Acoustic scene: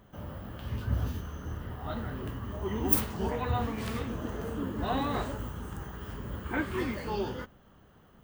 park